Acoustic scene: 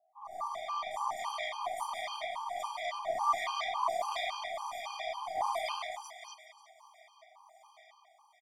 cafe